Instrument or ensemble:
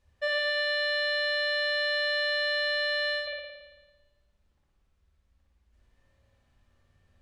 accordion